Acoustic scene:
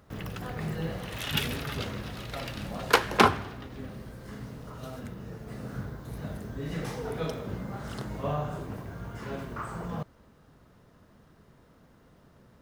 cafe